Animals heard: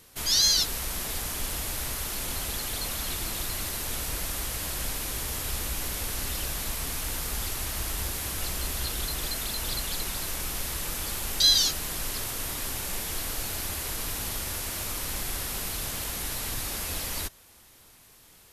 Hawaii Amakihi